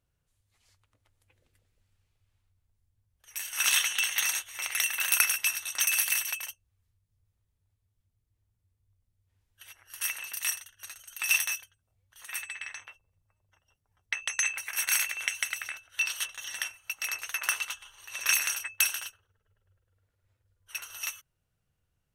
Rattling Crockery 1
Unprocessed recording of small plates rattling.
crockery, porcelain, glass, rattle, rattling, plates, cups